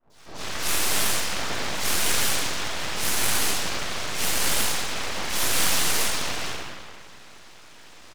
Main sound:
slide rail